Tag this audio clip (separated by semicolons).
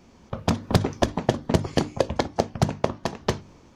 Reaper; Audio1; Variety